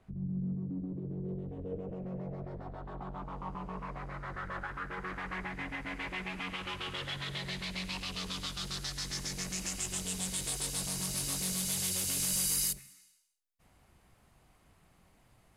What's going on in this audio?
Futuristic Suspense
Futuristic sounding build up with lots of distortion and then quiet.